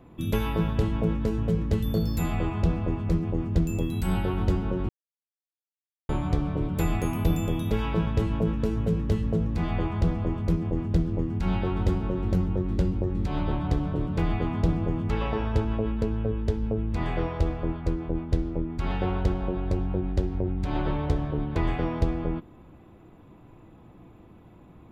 Inspired by the hustle and bustle of a trip to Europe, I made such a short project. After listening for a while, it sounds like advertising music. Maybe it seems like a cleaning product or an application can be used to advertise. For those who want to develop, I can share the sample audio files I prepared for the project. I hope you enjoy listening.